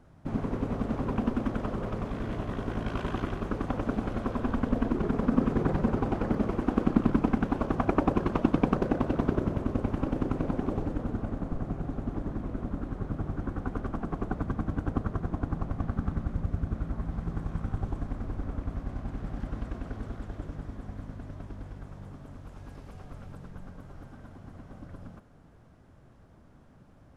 UH-1 helicopter does one flyby then approaches and flies directly overhead. It kicks up some sand as it goes over and then lands on a ship, about 100 meters away. Some sound is reflected from a nearby warehouse and the deck of the ship.
Video of the landing, taken from the ship:
I recorded from the parking lot.
Recorded in 2012 using a sony pcm d50 with built in mics.
huey, aircraft, machine